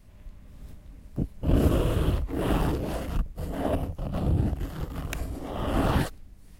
SIGNING PAPER SCRIBE WITH FOUNTAIN PEN QUILT SCRATCH IN STEREO
Scratch of a quilt signing a scribe